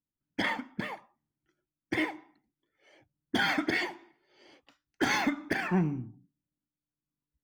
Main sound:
cough